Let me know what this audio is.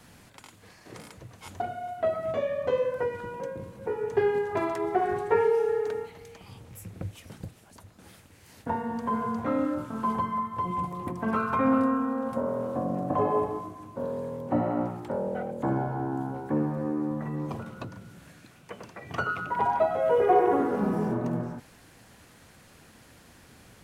OM-FR-piano
Ecole Olivier Métra, Paris. Field recordings made within the school grounds. Someone plays the out of tune piano.
France, Paris, recordings, school